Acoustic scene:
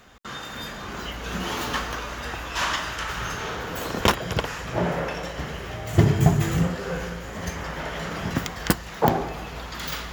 restaurant